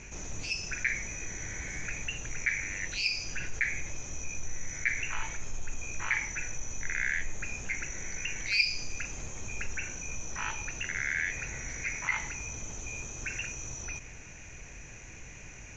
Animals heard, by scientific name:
Dendropsophus minutus, Leptodactylus podicipinus, Pithecopus azureus, Scinax fuscovarius